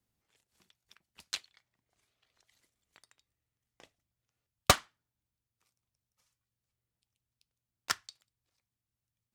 Dropping, hitting, throwing coconuts onto a concrete floor.
coconut, crack, drop, foley, hit, impact, smash